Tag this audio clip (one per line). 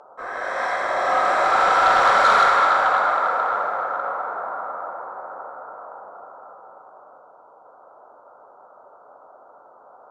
Reverse
Ambient
Space
Breath
Reverb